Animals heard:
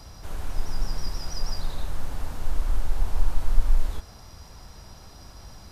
Blue-headed Vireo, Yellow-rumped Warbler